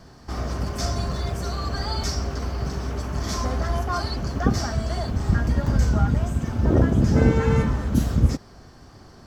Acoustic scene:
street